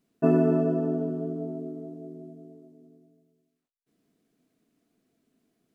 Chord Alert Notification
A pleasant but attention-grabbing sound, designed for use as an alert/notification noise or a sound effect.
For those of you who like the music theory side of things, this is an Em9sus4 chord - ambiguous modality